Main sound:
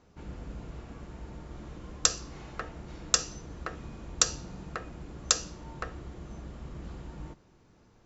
valve